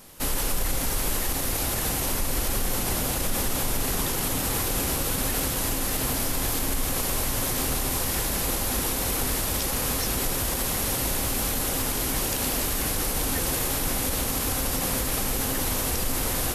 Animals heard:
Erckel's Francolin, Hawaii Amakihi